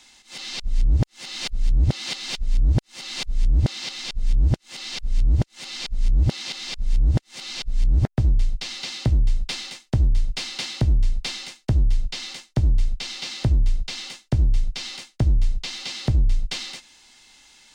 Energy Beat 3000 BOTH
Beat Rev And Nice , Goinn good
Acid, Byt, Main, Nice